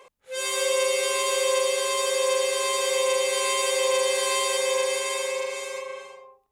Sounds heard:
harmonica, musical instrument, music